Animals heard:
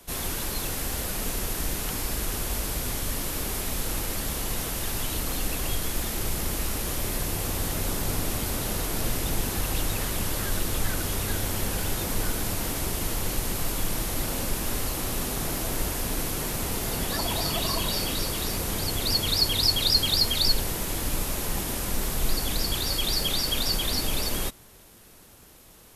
Erckel's Francolin, Hawaii Amakihi, House Finch, Wild Turkey